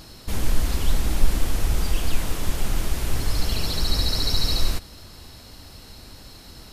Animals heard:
Pine Warbler, Red-eyed Vireo